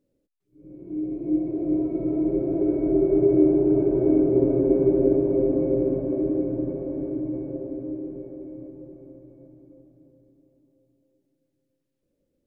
Artillery Drone Cadmium
Second set of 4 drones created by convoluting an artillery gunshot with some weird impulse responses.
Ambient, Soundscape, Drone, Space